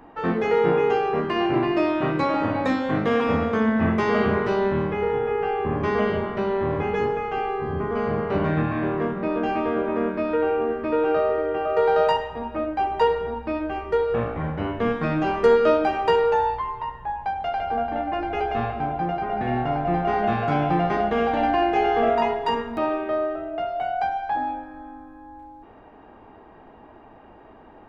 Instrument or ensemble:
solo piano